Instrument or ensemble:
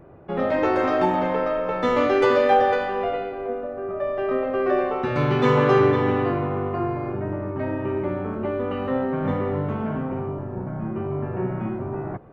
solo piano